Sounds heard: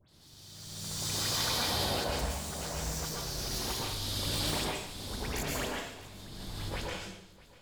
slam, train, rail transport, vehicle, door, domestic sounds and home sounds